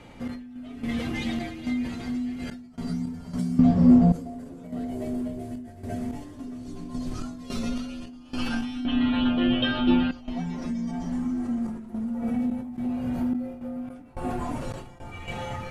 This is a part of a set of 17 recordings that document SoundWalk 2007, an Audio Art Installation in Long Beach, California. Part of the beauty of the SoundWalk was how the sounds from the pieces merged with the sounds of the city: chatter, traffic, etc. This section of the recording features pieces by: Phillip Curtis; Charles Erwin
california, sound-art, long-beach, soundwalk-2007, sound-installation